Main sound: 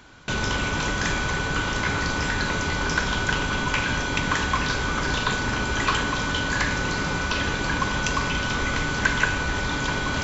pump